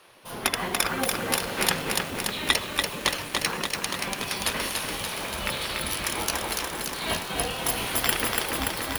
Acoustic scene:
restaurant